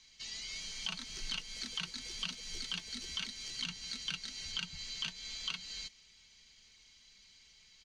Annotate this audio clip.
WD Protege BB - 5400rpm - BB
A Western Digital hard drive manufactured in 2000 close up; it's broken, so you'll hear the click of death.
(wd 100 - 2000)